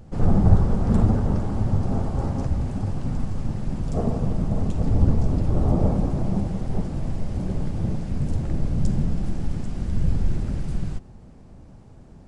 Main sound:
rain